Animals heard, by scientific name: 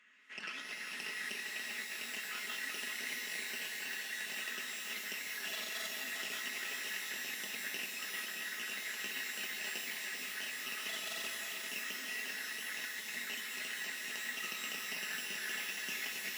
Boana bischoffi, Leptodactylus latrans, Scinax perereca, Sphaenorhynchus surdus